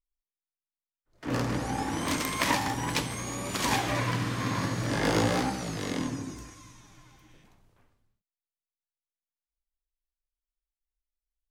food processor blender crunch veggies for smoothie various